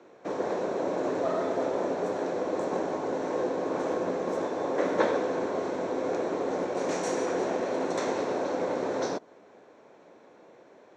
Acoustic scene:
subway station